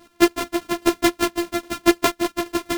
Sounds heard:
bird vocalization and bird call and bird song, bird, wild animals, animal